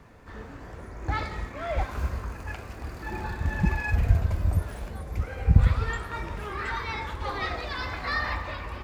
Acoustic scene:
residential area